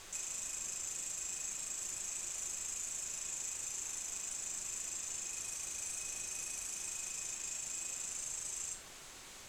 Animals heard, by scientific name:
Mecopoda elongata